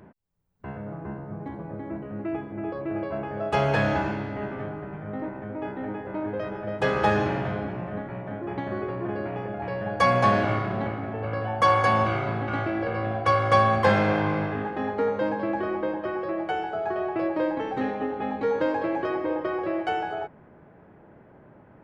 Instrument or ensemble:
solo piano